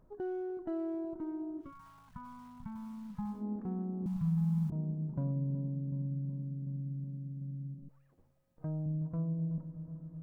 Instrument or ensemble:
electric guitar